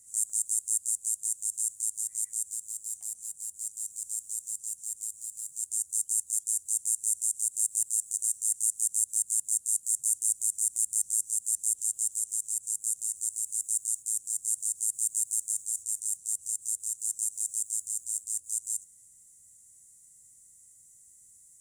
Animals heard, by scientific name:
Diceroprocta texana